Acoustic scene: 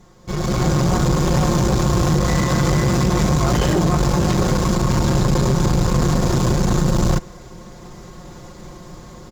subway